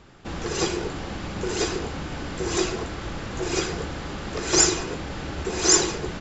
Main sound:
slide rail